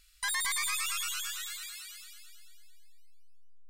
Sparkling Star 03
A star sparkling from far, far away. So far away in the vast universe.
This sound can for example be used in fantasy films, for example triggered when a star sparkles during night or when a fairy waves her magic wand - you name it!
If you enjoyed the sound, please STAR, COMMENT, SPREAD THE WORD!🗣 It really helps!